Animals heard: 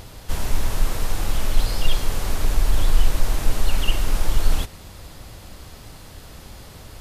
Red-eyed Vireo